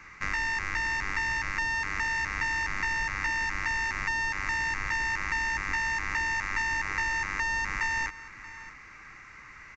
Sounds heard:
alarm